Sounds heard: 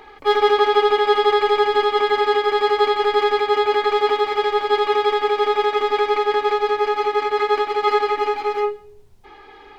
bowed string instrument, musical instrument, music